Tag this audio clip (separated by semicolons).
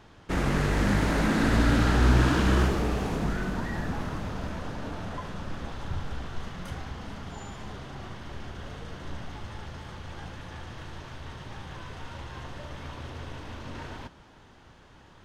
cobblestone; Cusco; People; Peru; Traffic